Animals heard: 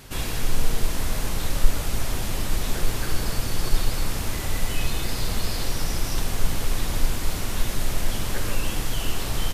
Northern Parula, Scarlet Tanager, Yellow-rumped Warbler